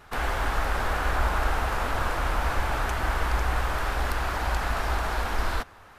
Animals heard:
Ovenbird